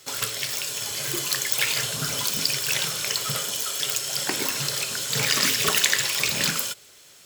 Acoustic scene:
restroom